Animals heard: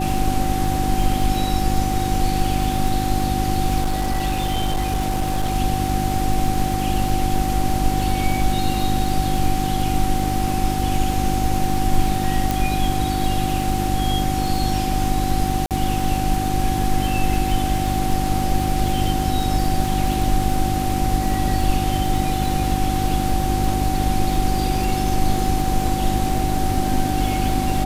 Eastern Wood pewee, Hermit Thrush, Red-eyed Vireo